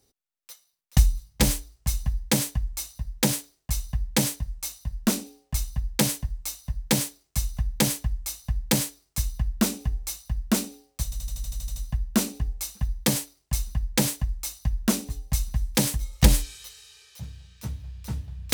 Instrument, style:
drum kit, pop